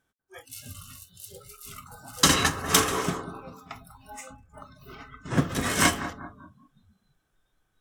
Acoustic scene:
kitchen